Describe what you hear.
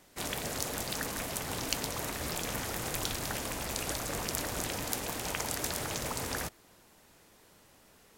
Recorded with: Zoom H6 (XY Capsule)
Rain recording that was done underneath a corrugated iron roof at night.
lightning, shower, storm, thunderstorm